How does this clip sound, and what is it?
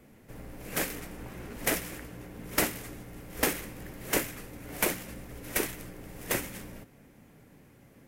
Hitting a man with the branch o a palm tree